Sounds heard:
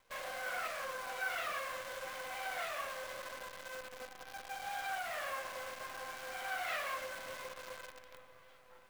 race car and auto racing, car, motor vehicle (road), vehicle